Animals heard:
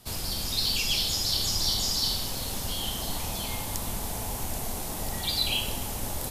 Ovenbird, Red-eyed Vireo